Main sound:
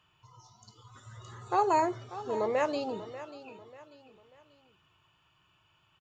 laughter